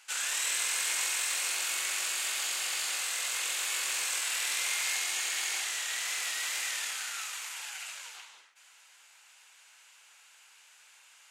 noise of a fairly old electric jigsaw of the brand Bosch / ruido de una sierra de calar vieja marca Bosch
machine, motor